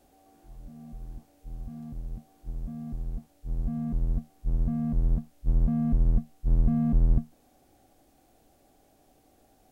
From series of scifi sounds. Arturia Microbrute analog synth through Roland SP-404SX.